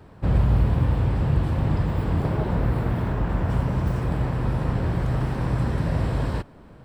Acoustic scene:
residential area